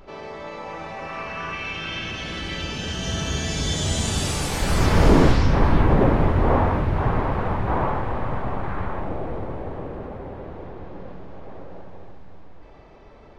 Blast Off
A digital build-up leading to a massive missile launch / explosion / hyperdrive effect.
rocket, blast-off, launch, whoosh, takeoff, explosion